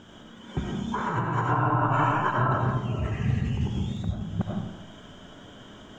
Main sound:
laughter